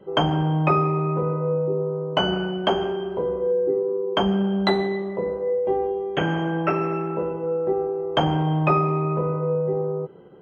Dark loops 208 piano with melody long loop 60 bpm
This sound can be combined with other sounds in the pack. Otherwise, it is well usable up to 60 bpm.
dark, 60, piano, bpm, bass, 60bpm, loop, loops